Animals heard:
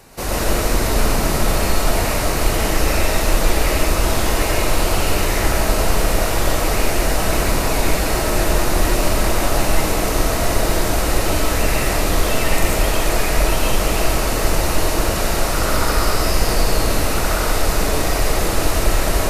American Robin, Orange-crowned Warbler